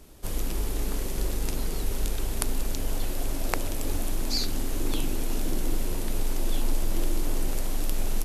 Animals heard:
Hawaii Amakihi